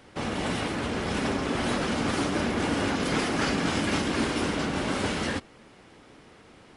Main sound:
train